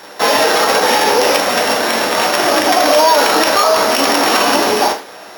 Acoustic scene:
crowded indoor